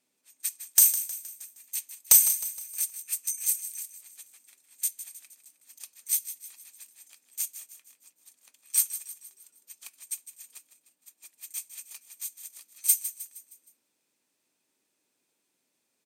Tambourine recorded by TASCAM DR-40, Stereo
metallic, stereo, Tamb